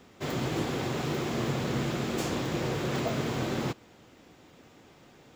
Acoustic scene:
subway